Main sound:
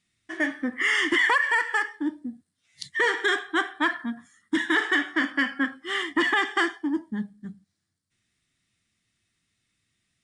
laughter